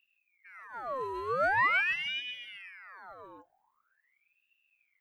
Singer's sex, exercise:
male, scales